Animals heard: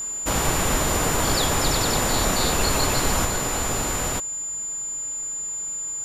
Fox Sparrow